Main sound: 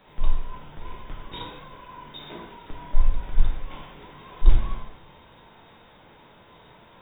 mosquito